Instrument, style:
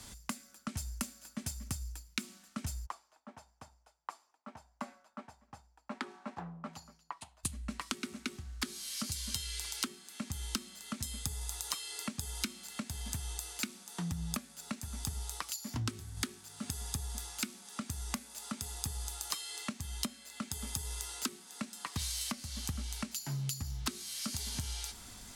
drum kit, middleeastern